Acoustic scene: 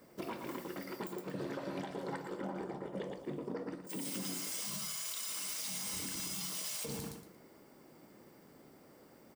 restroom